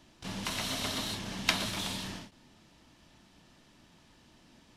mono field recording made using a homemade mic
in a machine shop, sounds like filename--drilling into a broken record!